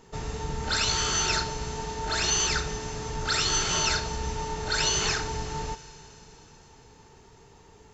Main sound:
slide rail